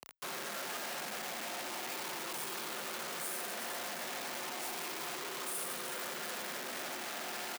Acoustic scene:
subway station